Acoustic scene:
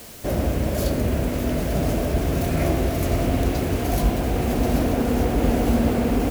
subway